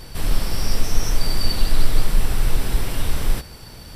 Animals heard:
Black-throated Green Warbler